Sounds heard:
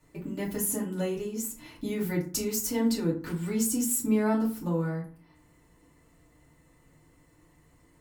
female speech and woman speaking, speech, human voice